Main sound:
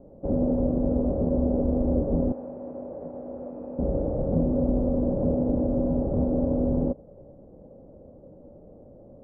slide rail